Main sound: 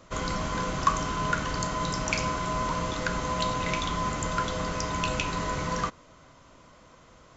pump